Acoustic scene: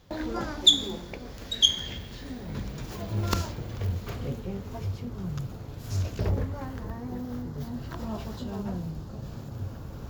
elevator